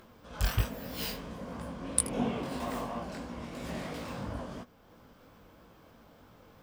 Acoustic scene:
restaurant